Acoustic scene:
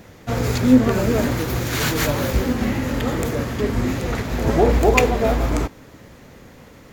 residential area